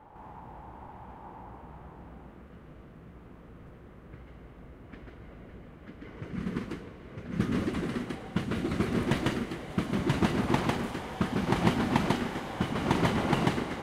Trains of the Yamanote Line
JR Yamanote Line trains near Okachimachi station, Tokyo. Recorded December 2013.